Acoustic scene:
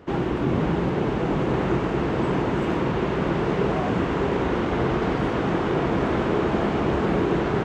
subway